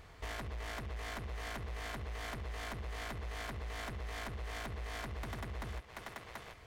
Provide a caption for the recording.
xKicks - We Satan
There are plenty of new xKicks still sitting on my computer here… and i mean tens of thousands of now-HQ distorted kicks just waiting to be released for free.
kick, techno, kickdrum, beat, hard, drum, hardstyle, distorted, bass, gabber, hardcore, bass-drum, distortion, bassdrum